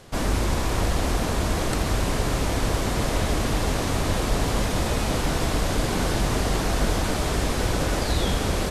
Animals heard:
Red-winged Blackbird